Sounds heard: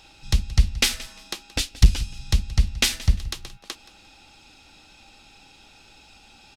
drum kit, percussion, musical instrument, music